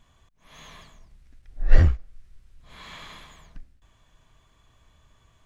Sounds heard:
breathing, respiratory sounds